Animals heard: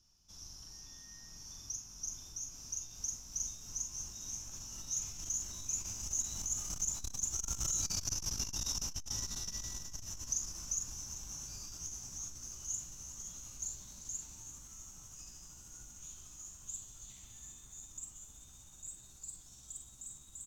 Dusky-capped Greenlet, Dusky-throated Antshrike, Gray Antbird, Hauxwell's Thrush, Screaming Piha, Thrush-like Wren